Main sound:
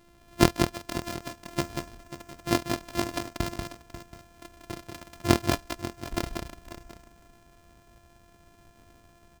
pig oink